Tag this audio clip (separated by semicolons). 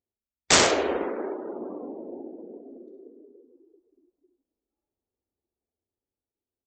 explosion; gun; rifle; hunt; projectile; firing; fire; shoot; shot; gunshot; weapon; shooting